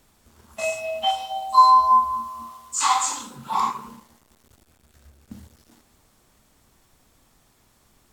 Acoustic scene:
elevator